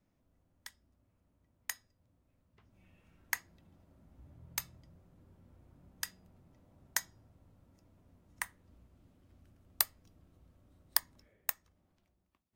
Bedside Lamp Switch On/Off
14 inch Metallic adjustable lamp with turn based switch.